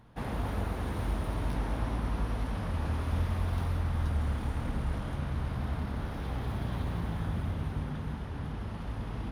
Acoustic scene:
street